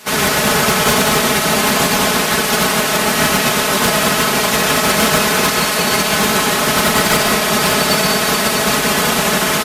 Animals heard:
Black-throated Green Warbler, Dark-eyed Junco